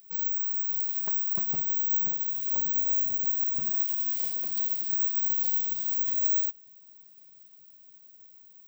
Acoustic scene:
kitchen